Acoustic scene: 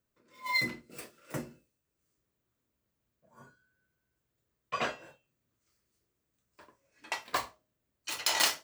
kitchen